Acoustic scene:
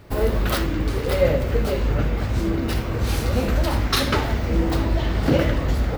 residential area